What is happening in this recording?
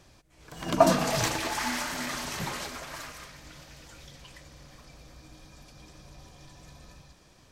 Pulling a WC chain
This sound was recorded at the Campus of Poblenou of the Pompeu Fabra University, in the area of Tallers in men bathroom, corridor A .It was recorded between 14:00-14:20 with a Zoom H2 recorder. The sound consist in a liquid and low frequency sound produced when the water flows on the bath.
bath, bathroom, campus-upf, chain, UPF-CS12, water